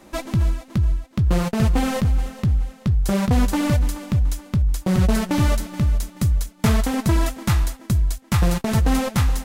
Trance-synth-loop-2
trance, synth, loop